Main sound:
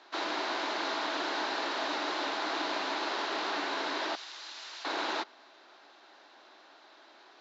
fan